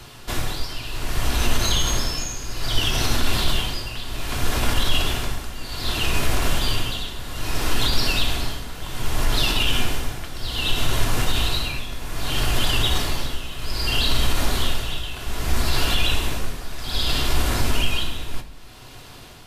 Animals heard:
Black-throated Green Warbler, Northern Parula, Red-eyed Vireo